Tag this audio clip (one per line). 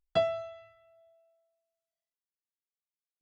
octave6
piano